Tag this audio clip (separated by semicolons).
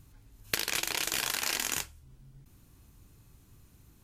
tube; popping; hollow; bendy; toy; snaps; bendable; pop; noise-maker